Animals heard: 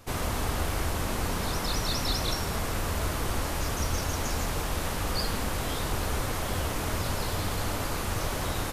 Dusky Flycatcher, MacGillivray's Warbler, Wilson's Warbler